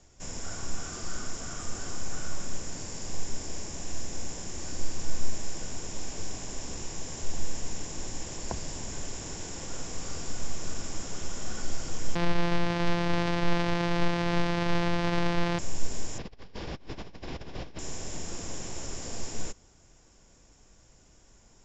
Stereo field recording taken at 6:30PM deep in the woods of rural North Carolina on the eastern seaboard of the United States. Largely free of human sounds.